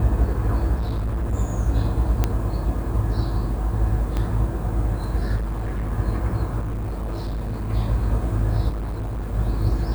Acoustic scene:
park